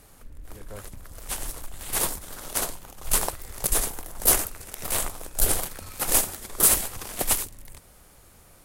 foley walking whitegravel side
walking on white gravel, recorded from left side of person
foley, side-on